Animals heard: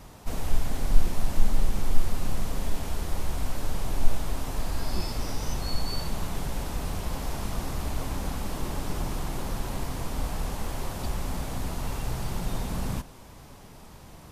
Black-throated Green Warbler, Hermit Thrush